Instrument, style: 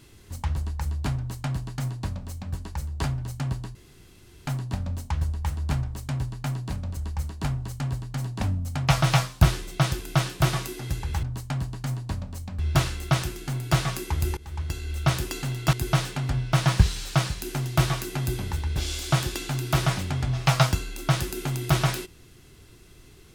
drum kit, latin